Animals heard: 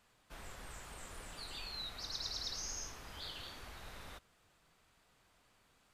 Black-throated Blue Warbler, Blackburnian Warbler, Red-eyed Vireo